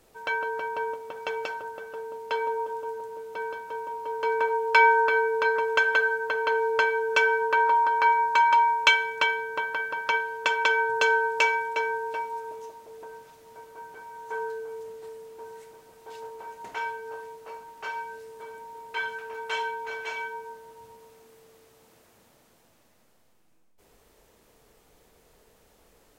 a percussed ceramic bowl